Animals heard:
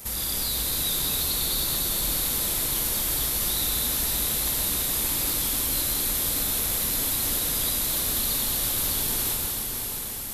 Eurasian Skylark, Hawaii Amakihi